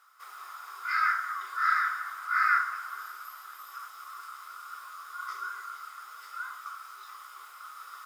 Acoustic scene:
residential area